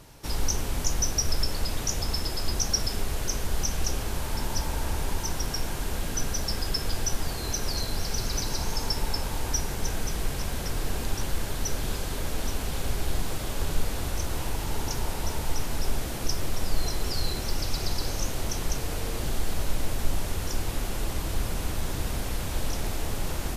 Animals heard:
Black-throated Blue Warbler, Unknown